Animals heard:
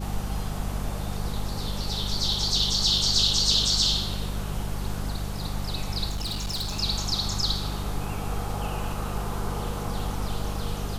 American Robin, Ovenbird